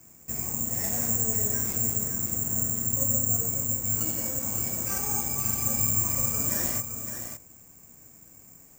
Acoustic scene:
subway station